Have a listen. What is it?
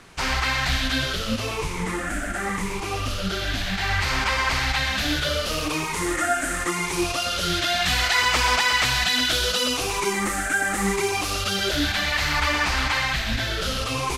Trance Lead 125Bpm
a lead made using Garageband
125, 125bpm, techno, trance